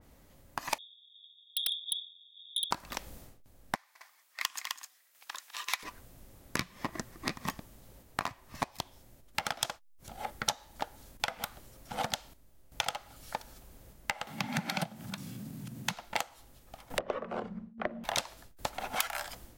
Telephone Handling
Sounds of handling a plastic stationary telephone. Zoom H2 recording, close distance, windshield, low gain.